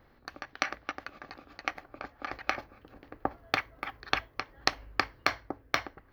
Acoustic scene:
kitchen